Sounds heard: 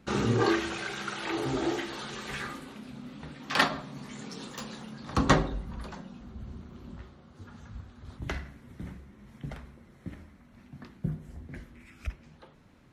door open close, footsteps, light switch, toilet flushing